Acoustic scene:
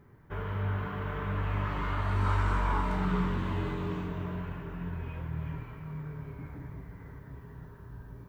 street